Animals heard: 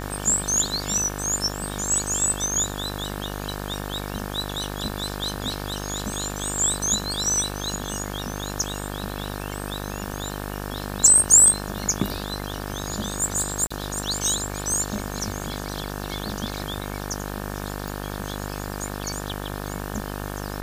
Gabar Goshawk, Red-cheeked Cordonbleu